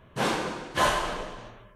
Bonks, bashes and scrapes recorded in a hospital.